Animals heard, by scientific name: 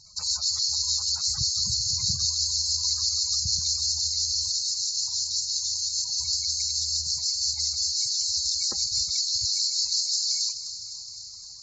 Cicada orni